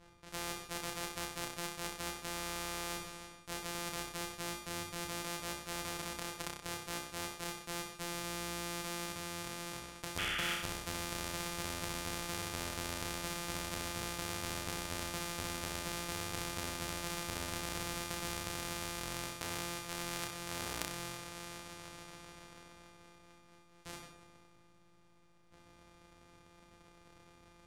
Fanfare for the Slightly Uncommon Man (draft #1)
Fanfare for the Slightly Uncommon Man
Arranged and composed by His Majesty's Faithful Squire Rabitron.
with a little twist by King Wrong.
Contains sample taken from "Fanfare Jazz" by neonaeon.
Thank you
fanfare, sample, theme, fruity, loops, song